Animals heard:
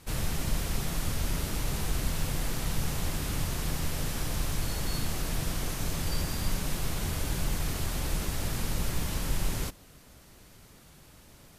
Black-throated Green Warbler